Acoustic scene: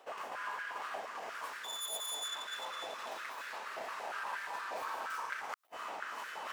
subway station